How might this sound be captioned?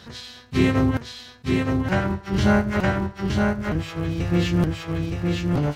Schumann Kreisleriana - VII. Sehr Rasch
This is my final assignment for ASPMA Course 2016.
A small time-stretching transformation, morphing with piano chromatic scales, and finally arranged by a python script to produce the final audio output.
You can find the python code here:
Format:
aspma-16-results, aspma-16, fugue, morphing, speech-male